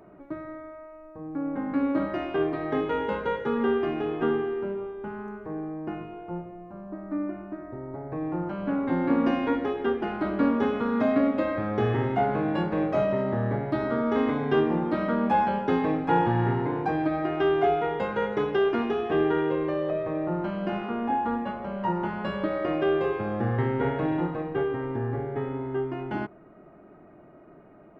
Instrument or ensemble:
solo piano